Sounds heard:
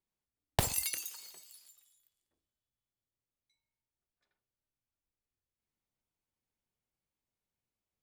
shatter, glass